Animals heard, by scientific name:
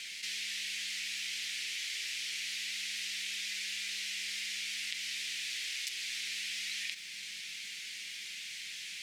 Poecilimon zwicki